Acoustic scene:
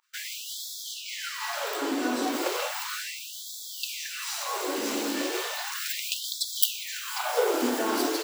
cafe